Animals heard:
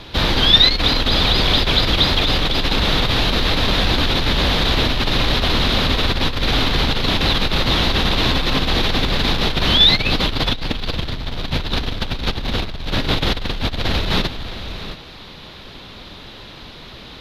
Hawaii Amakihi